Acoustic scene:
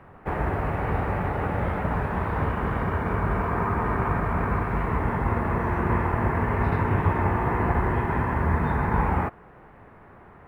street